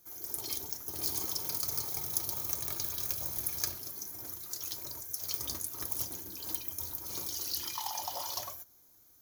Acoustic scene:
kitchen